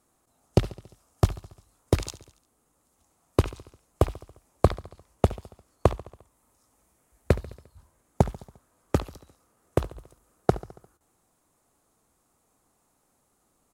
Stone Strike/Hit
hit, impact, strike, stone